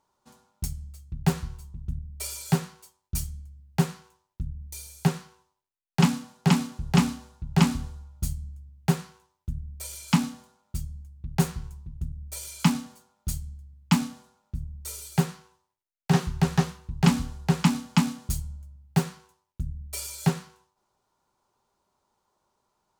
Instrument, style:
drum kit, funk